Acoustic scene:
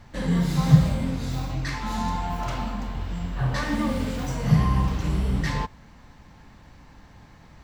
cafe